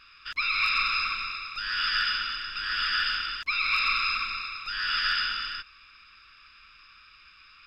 monkey-scream-long
long, yell